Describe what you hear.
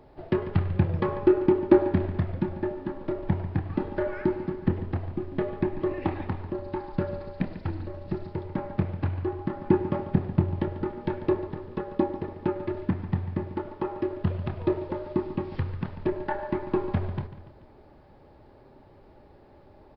drums, voices spanish, children, river, birds and natural eco
H4zoom recodered (place: Quebrada de Here, Toconao, Andes Mountain on North of Chile) processed with Sound Studio (normalize to 0db).
I Work in documentary and fiction films in Chile.
These small sound clips I made while accompanying friends to make hands-free climbing on a small creek near Toconao south of San Pedro de Atacama. They like to play drums to quench anxiety. Was in October 2012.
voices, percussive, ambient, drums, acoustic